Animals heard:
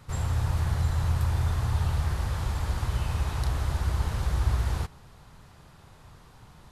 Black-capped Chickadee